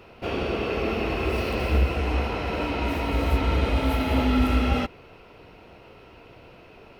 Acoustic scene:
subway station